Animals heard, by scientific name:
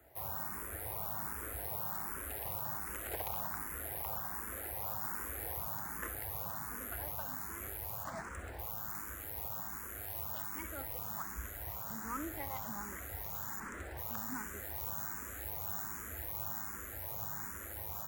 Roeseliana roeselii